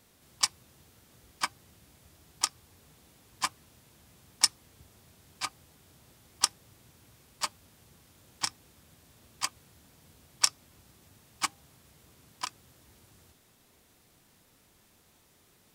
Plastic Quartz clock ticking
Cheap plastic clock ticking, close perspective